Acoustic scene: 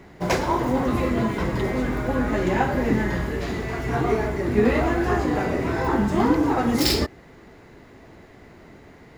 cafe